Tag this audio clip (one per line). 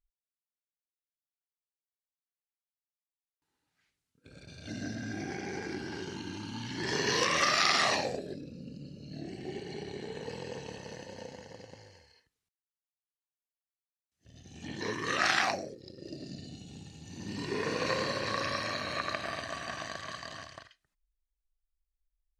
horror
monster
growl
roar
zombie
creature